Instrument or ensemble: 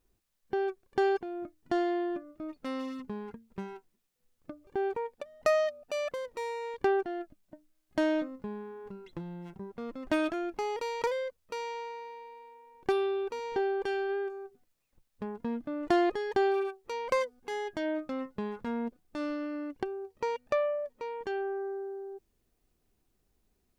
acoustic guitar